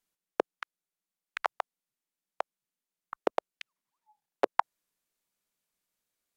A really strange FM patch that I made on my Nord Modular, he really has a mind of his own. This one is sort of rhythmic.